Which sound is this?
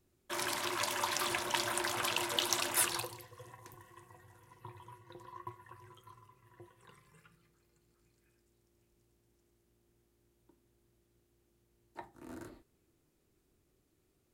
Porcelain bathroom sink running, washing hands, then draining 2x